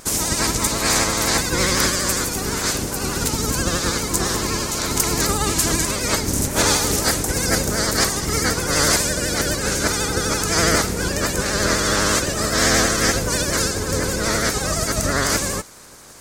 street accordeonist
Accordionist from eastern europe improvising tango music near the river Rhine in Cologne, Germany. Marantz PMD 671, Vivanco EM35
accordion, city, downtown, field-recording, music, people, street, tango